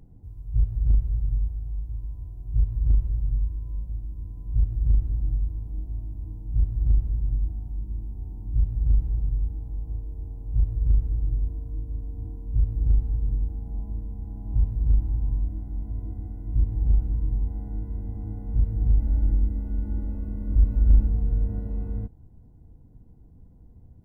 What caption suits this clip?
Hypnotic Heartbeat Atmosphere (Freqman Cliche Hypnotic)
A very long atmosphere containing a heartbeat I synthesized from scratch. There's the heartbeat, then three loooong pads that lead up to the part where I used freqman's Cliche Hypnotizing sample. I HP-filtered the hell out of that thing, then put delay on it, rearranged it by reversing parts and I stretched it out some. At the end I tried to make two heartbeats at one time, didn't really work, I just got really low bass distortion... Anyways, This is a long one (+2:00!) Addition to my "Detailed Soundscapes" Pack.
remix, long, new-age, mellow, heartbeat, track, electronica, atmosphere, pad, ambient, electric, effects, sphere